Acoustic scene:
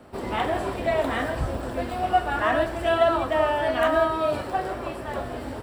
crowded indoor